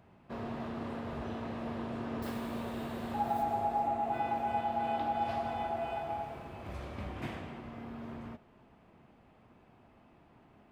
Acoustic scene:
subway station